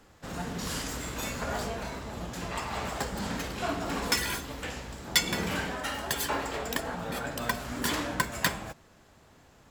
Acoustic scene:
restaurant